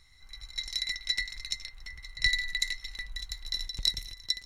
Ice cubes in a cocktail glass or pitcher
Ice cubes clinking and stirring in a glass or pitcher of juice, cocktail, beer or water; carried to a garden party or in a bar.